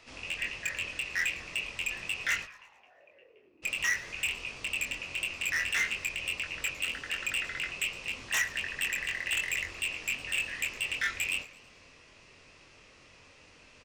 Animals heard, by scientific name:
Boana bischoffi, Boana leptolineata, Leptodactylus latrans, Sphaenorhynchus surdus